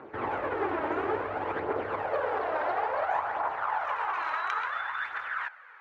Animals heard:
Black-capped Chickadee, Northern Cardinal